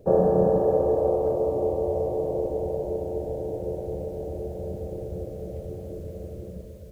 Single hit on an old Zildjian crash cymbal, recorded with a stereo pair of AKG C414 XLII's.